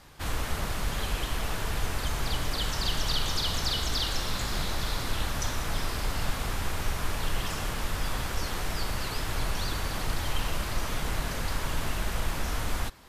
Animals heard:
Louisiana Waterthrush, Ovenbird, Red-eyed Vireo, Unknown Mammal